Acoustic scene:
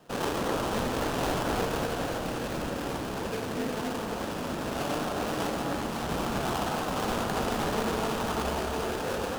subway station